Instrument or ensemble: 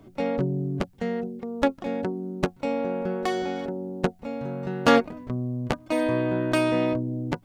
acoustic guitar